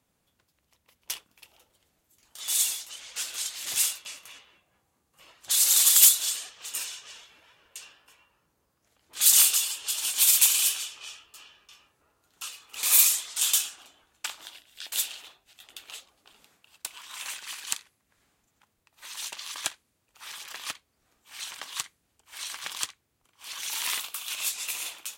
Recoreded with Zoom H6 XY Mic. Edited in Pro Tools.
Playing around with a ruler, shaking pulling it in and out.
sharp, metallic, noise, strange, ruler